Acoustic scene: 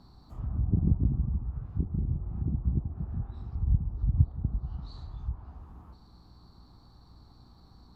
residential area